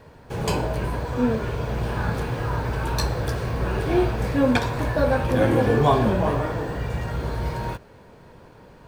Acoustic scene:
restaurant